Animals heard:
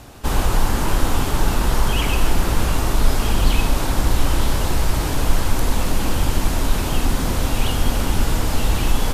Hairy Woodpecker, Red-eyed Vireo